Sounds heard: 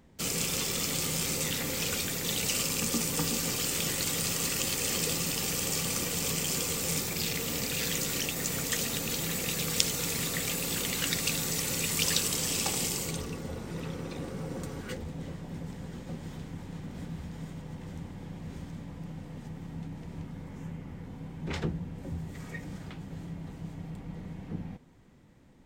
door open close, running water